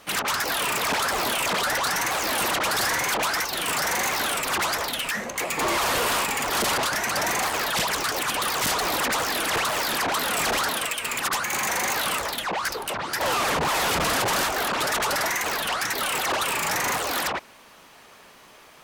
Spoke Spinna 05
Da spoke, da spins, da storted. Field recording of a bike tire spinning, ran through several different custom distortions.
bicycle, click, distorted, noise, spoke, static, weird